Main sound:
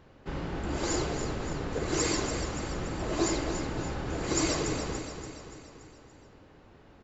slide rail